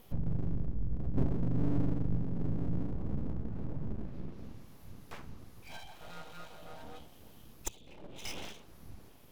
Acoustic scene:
elevator